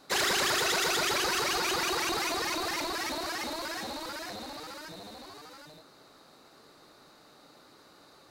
Future Glitch Sweep
effect, fx, sound-effect, sweeper, sweeping